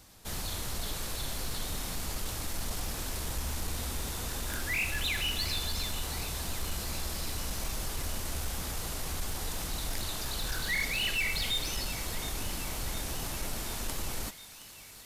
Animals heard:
Ovenbird, Swainson's Thrush, Winter Wren